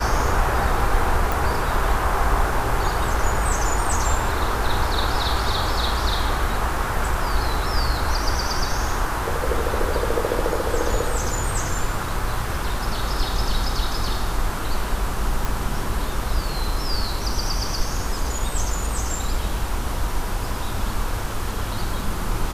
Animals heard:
Black-throated Blue Warbler, Blackburnian Warbler, Ovenbird, Red-eyed Vireo